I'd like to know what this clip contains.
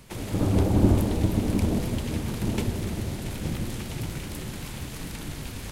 rain and thunder
Raw stereo recording of rain and some thunder.